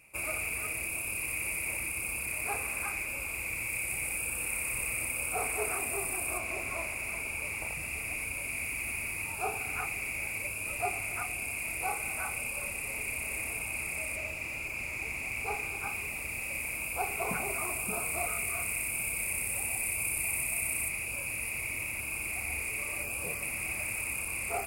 Regular silent night at my village in August. A lot of crickets, and far dog's barks.